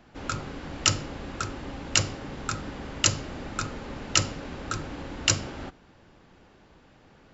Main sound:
valve